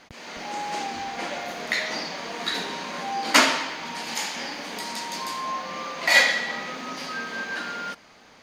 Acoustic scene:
cafe